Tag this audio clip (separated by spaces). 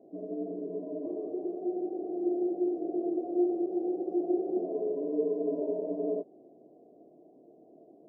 night pad ghost